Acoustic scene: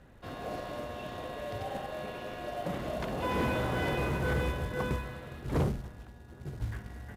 subway station